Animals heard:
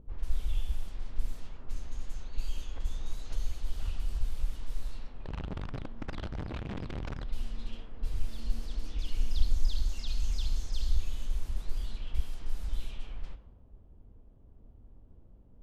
Black-and-white Warbler, Eastern Wood pewee, Ovenbird, Red-eyed Vireo